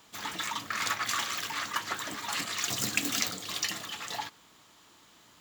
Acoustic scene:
kitchen